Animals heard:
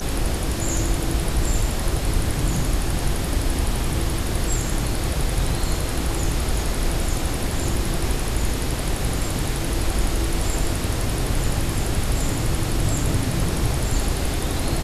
unidentified bird